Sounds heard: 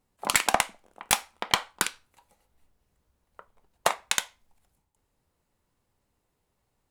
crushing